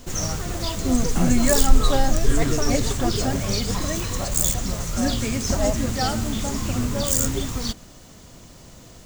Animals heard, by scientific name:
Chorthippus brunneus